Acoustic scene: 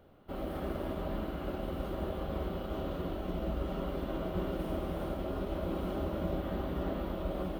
elevator